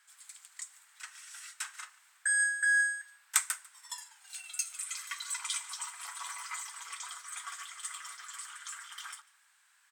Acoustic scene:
kitchen